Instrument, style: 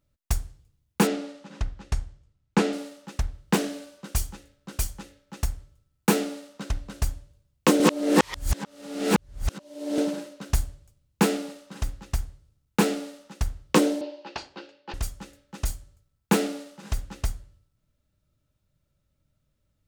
drum kit, hiphop